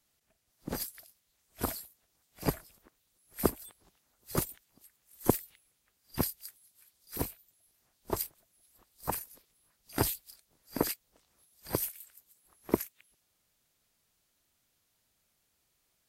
Boot & spurs
I wanted a cool 'showdown' boot with spurs sound, but because I couldn't find any, I made my own!
boots, cowboy, jangle, jingle, showdown, spur, spurred, spurs, western